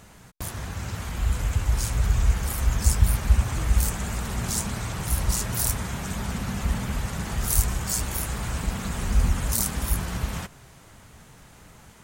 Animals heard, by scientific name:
Chorthippus brunneus